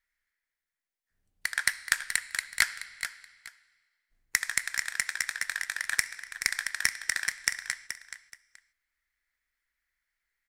castanets wet
Samples of castanets, rolls, short grooves, etc. with added quality reverb
castanets, flamenco, percussion, roll, wood